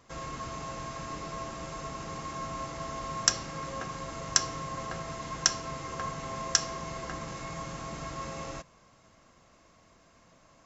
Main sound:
valve